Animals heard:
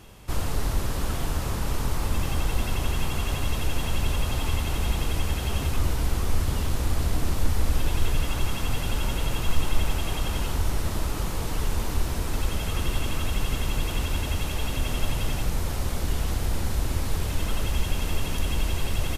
Red-breasted Nuthatch